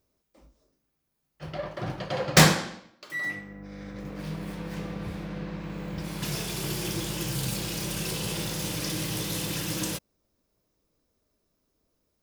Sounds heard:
microwave, running water